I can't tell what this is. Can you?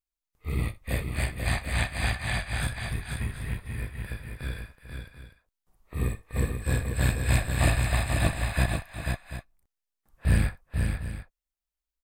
Monstrous Laugh 2
Some horror sounds I recorded.
Thanks very much. I hope you can make use of these :)
scary, ghost-laugh, ghost, evil-laughing, disturbing, laughing, creepy, haunting, evil, horror, laugh, horror-laugh, scary-laugh